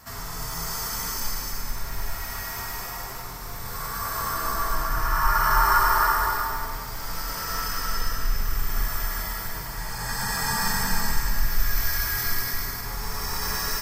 Distant horror ambient
A sound i created in audacity using paulstretch and a couple of pitch, tempo and trebble boost effects.
Ambience, Ambient, Horror, Scary, Suspense, Thriller